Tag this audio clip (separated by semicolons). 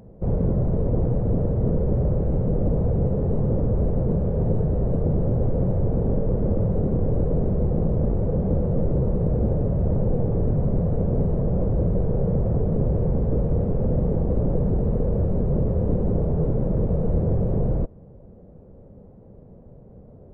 winds; blow; rumble; high; whoosh; ambiance